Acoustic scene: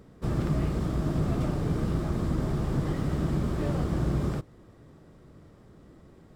subway